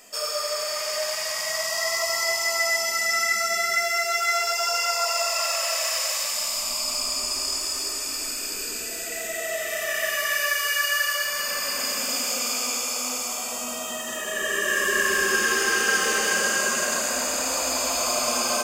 Horror voices screaming and whispering
One voice screaming and two voices whispering in a spooky sound for use in horror scenes
scary, macabre, voices, horror-sound, spooky, suspense, terrifying, freaky, terror, horror, creepy